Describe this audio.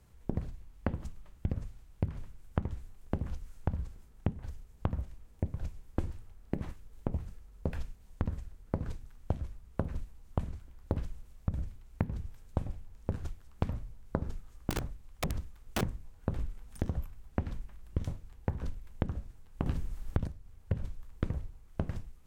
Wood Footsteps
Me walking heavily in a newly constructed shed. It was pretty empty at the time of the recording, so there is a pretty overwhelming reverb which may complement the sound depending on the use case.
I would love to see any body of work that incorporates my sounds.